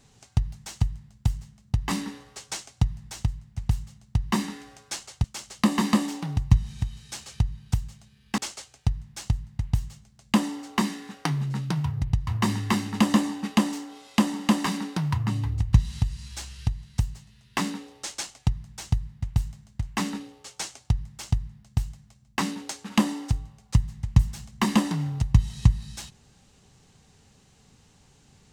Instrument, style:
drum kit, hiphop